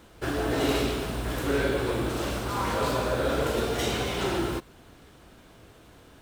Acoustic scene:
cafe